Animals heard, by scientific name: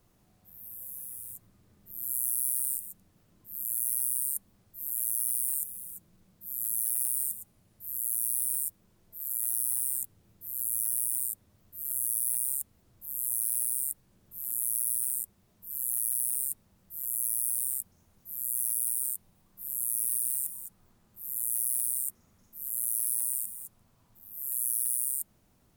Uromenus rugosicollis